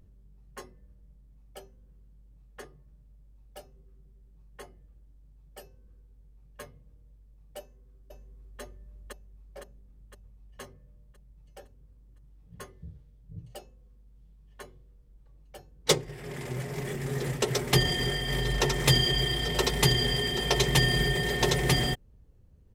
Grandfather clock ticking, followed by twelve fast chimes and then more ticking.
Recorded using a Rode NT1000, Tascam US122L and Logic Pro.